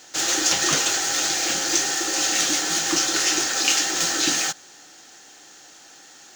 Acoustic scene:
restroom